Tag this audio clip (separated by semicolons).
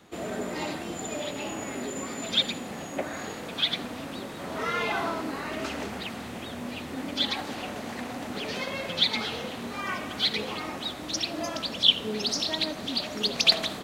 ambiance; voices; field-recording; chirps; spring